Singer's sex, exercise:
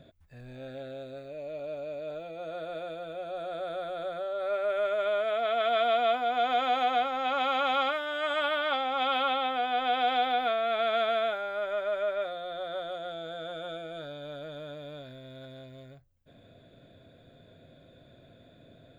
male, scales